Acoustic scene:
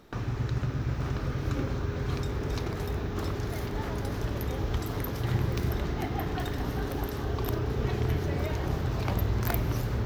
residential area